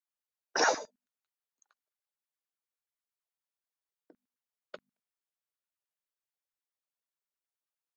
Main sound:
cough